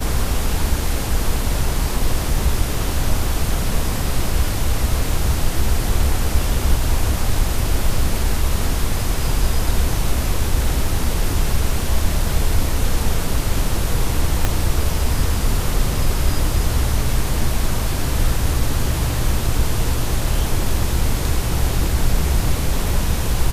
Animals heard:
Black-throated Green Warbler